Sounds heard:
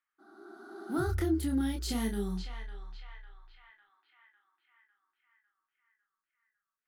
human voice